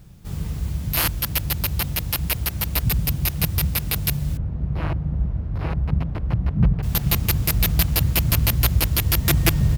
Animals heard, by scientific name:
Kikihia muta